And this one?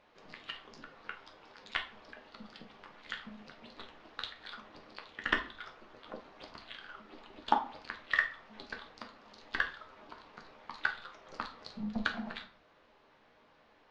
Ruidos Boca
Field recording of my mouth making noises
field, noises, mouth, recordings